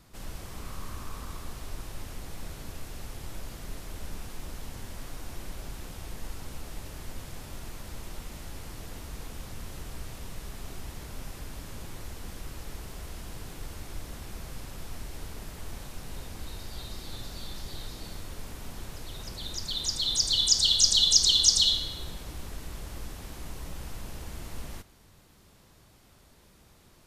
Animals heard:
Hairy Woodpecker, Ovenbird